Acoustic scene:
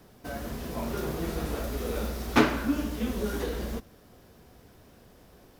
restaurant